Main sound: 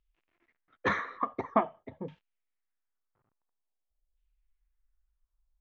cough